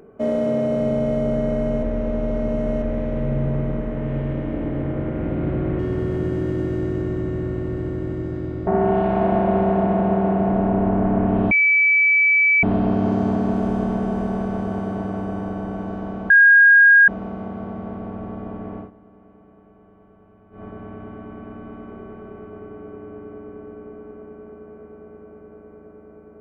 this sound is not a traditional drone. i made different tunes